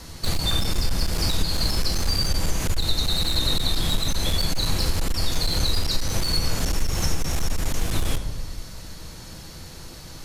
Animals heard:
Winter Wren